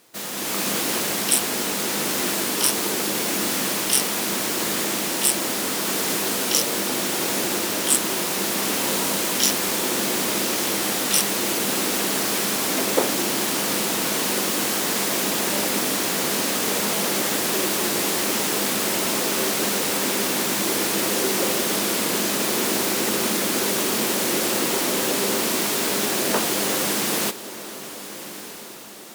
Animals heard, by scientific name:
Chorthippus biguttulus